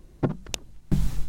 loop perc 3
This sample pack are the result of an afternoon of experimentation
engraved with a MPC 1000, is an old guitar with the pedal Behringer Echo Machine, I hope you find it useful
Este pack de muestras, son el resultado de una tarde de experimentación
grabado con una MPC 1000, es una vieja guitarra con el pedal Echo Machine de Behringer, espero que os sea de utilidad